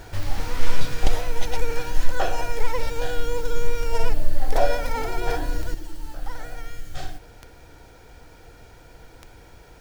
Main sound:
mosquito